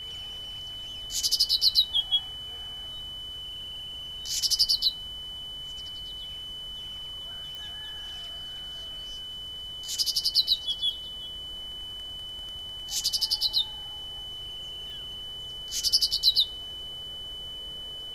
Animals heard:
Brubru, Red-backed Scrub-Robin